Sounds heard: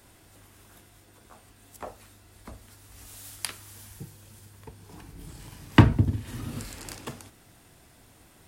footsteps, wardrobe drawer open close